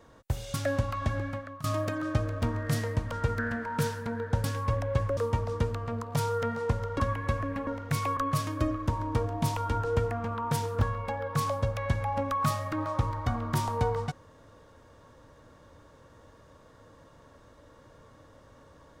Technology - Upbeat Loop
A upbeat loop that is fun to listen to.
joy, happy, loop, techno